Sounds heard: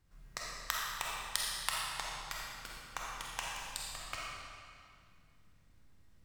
clapping, hands